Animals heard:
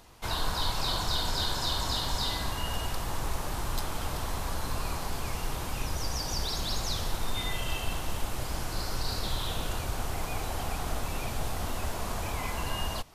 Chestnut-sided Warbler, Mourning Warbler, Ovenbird, Rose-breasted Grosbeak, Wood Thrush